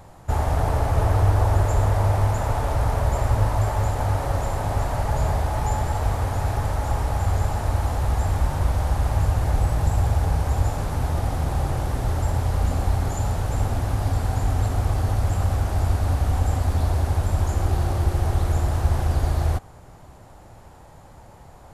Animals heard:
Black-capped Chickadee